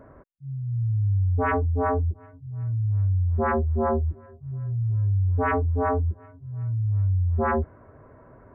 similar to sytrus1 but it has a tune
deep, digital, electronic, experimental, fx, horror, sample, sound-effect, space